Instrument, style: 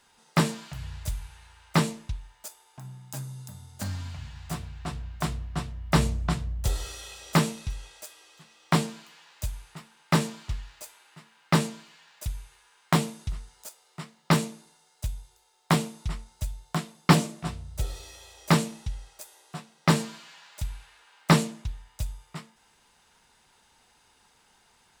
drum kit, rock